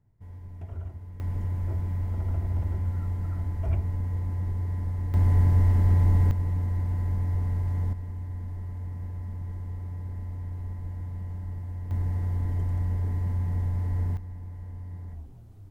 Xbox 360 Start & Stop (without start sound)
Just recorded my Xbox 360 from 2008 starting up and shutting down.
I record sounds of things, because I like their sound. Go ahead and use those.
dvd, 360, up, hdd, computer, shut, xbox360, startup, sound, spinning, start, shutdown, xbox, down, console